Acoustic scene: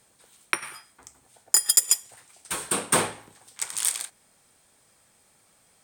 kitchen